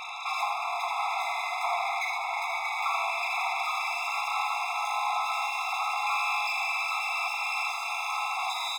"After the flu" is soothing, mellow, and full of emotion. It is suitable for use as music background in a film, in a podcast that calls for a peaceful, pleasant and emotive atmosphere, or as a stand-alone instrumental track. The music is really gentle and comforting to listen to, which is ideal for relaxation.
Thank you for listening.
You can find me on on:
Thank you for your cooperation.
Take care and enjoy this compositions!